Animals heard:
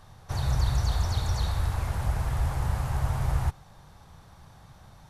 Ovenbird